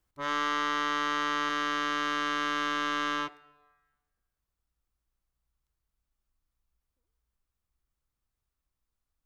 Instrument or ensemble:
accordion